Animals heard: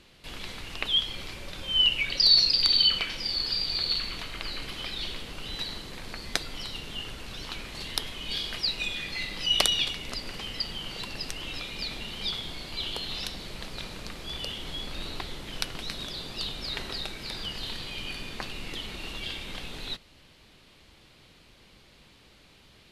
Apapane, Iiwi, Red-billed Leiothrix